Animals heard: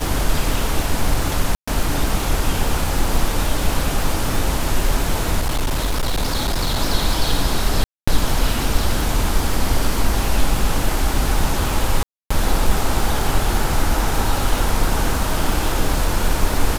Ovenbird